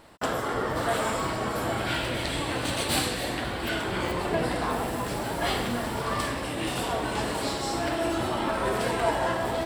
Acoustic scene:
crowded indoor